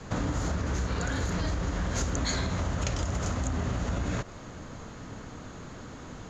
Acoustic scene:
restaurant